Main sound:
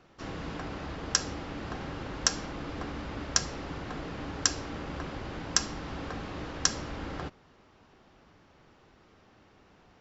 valve